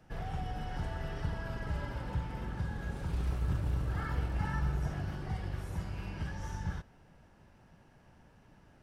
The ambiance recorded in Siam Square, Bangkok, Thailand where teenagers go shopping. You can hear music and commercials from a large LCD TV near the center point of Siam Square.
Recorded with a cheap omni-directional condenser microphone.
crowd, shopping